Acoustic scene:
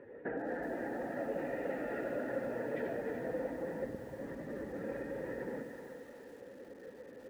residential area